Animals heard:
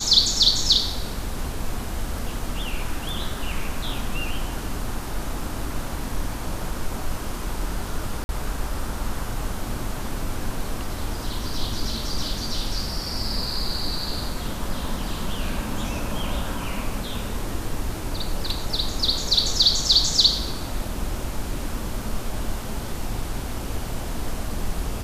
Ovenbird, Pine Warbler, Scarlet Tanager